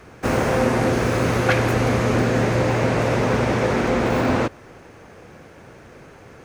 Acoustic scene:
subway station